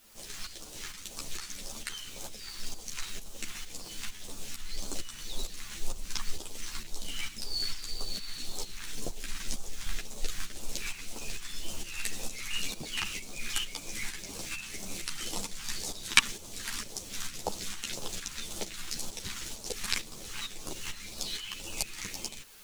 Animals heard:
Iiwi, Red-billed Leiothrix, Warbling White-eye